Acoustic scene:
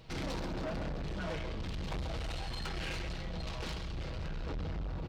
bus